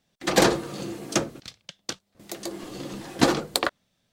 disc from case to cd player and press play 2
Taking CD out from jewel case, then put it into CD-player, closing the tray and press play. Recorded with Olympus LS 10.
player, tray, cd, case, handling